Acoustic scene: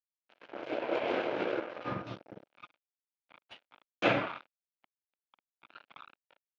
elevator